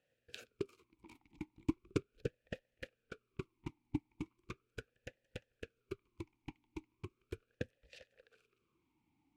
masking tape.11
pulling a masking tape strip taut